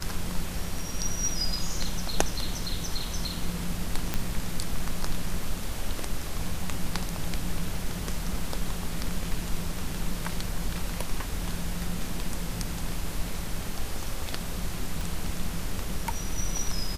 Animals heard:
Black-throated Green Warbler, Ovenbird